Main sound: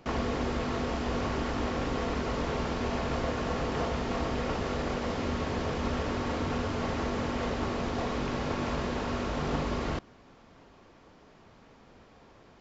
pump